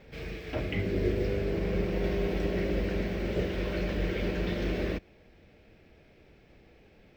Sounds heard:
microwave, running water